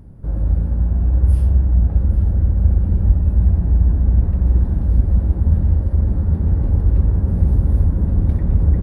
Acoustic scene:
car